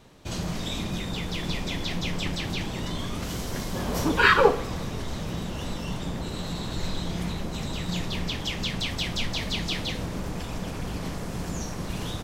Red-capped Mangabeys calling with various birds and a small stream in the background. Recorded with a Zoom H2.
cardinal, catbird, field-recording, grackle, mangabey, monkey, primates, stream, water, zoo